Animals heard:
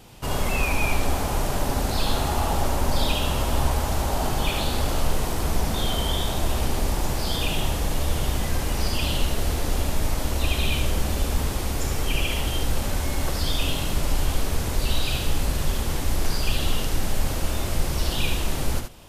Eastern Wood pewee, Hermit Thrush, Red-eyed Vireo, Unknown